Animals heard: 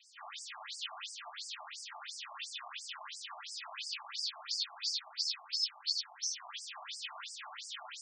Black-throated Green Warbler, Ovenbird, Red-eyed Vireo